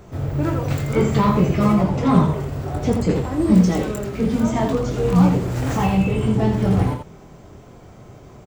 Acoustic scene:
bus